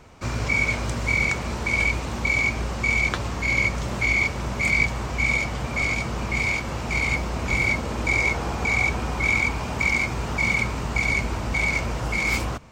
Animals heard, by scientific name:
Oecanthus rileyi